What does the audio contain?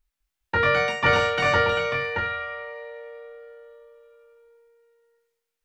A Sharp Piano Sample